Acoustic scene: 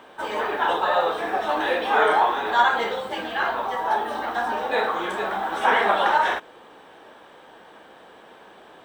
crowded indoor